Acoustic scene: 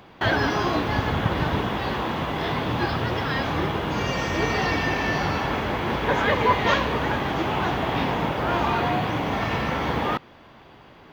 residential area